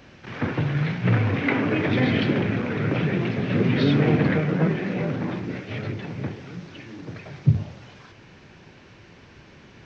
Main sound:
shout